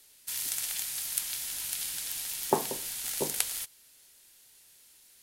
Frying an omlette
Small sound of an egg beeing fried
pan, food, oil, cook, sizzle